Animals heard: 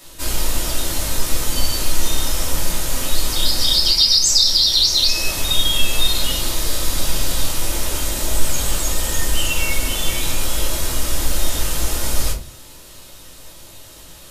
Black-and-white Warbler, Chestnut-sided Warbler, Hermit Thrush, Mourning Warbler, Winter Wren